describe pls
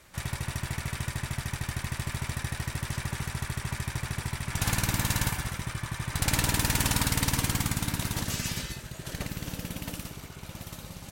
fill kart and go
I fill the tank of a Drift 2 go kart with a 6.5 HP motor in a shed, then drive off.
Theres an annoying bird that's always making noise outside the shed.
65, fill, go, HP, kart, petrol, tank